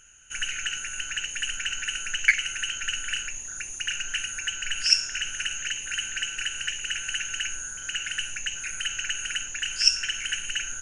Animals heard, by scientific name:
Dendropsophus minutus, Leptodactylus podicipinus, Pithecopus azureus